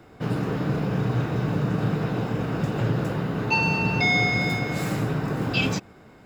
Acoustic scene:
elevator